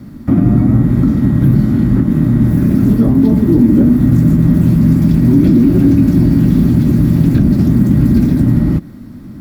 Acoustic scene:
cafe